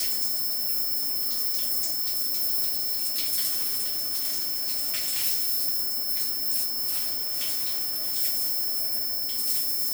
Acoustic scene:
restroom